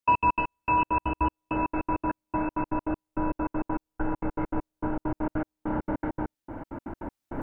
ClassBell Regenboog Sint-Jans-Molenbeek Belgium
Sound of the class bell form 'De Regenboog' school in Sint-Jans-Molenbeek, Brussels, Belgium